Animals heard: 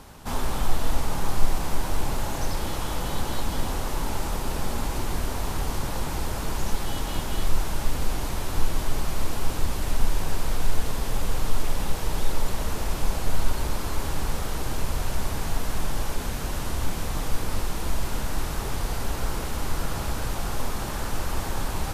Black-capped Chickadee, Yellow-rumped Warbler